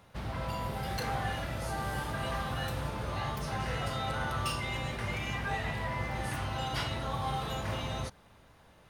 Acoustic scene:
restaurant